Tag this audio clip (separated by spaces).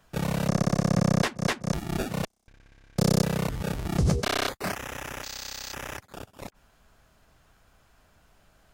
android art artificial bit command computer console cyborg databending droid drum error experiment failure game Glitch machine rgb robot robotic space spaceship system virus